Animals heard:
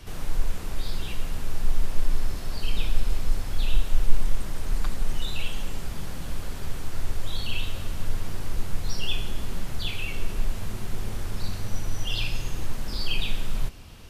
Black-throated Green Warbler, Blackburnian Warbler, Dark-eyed Junco, Red-eyed Vireo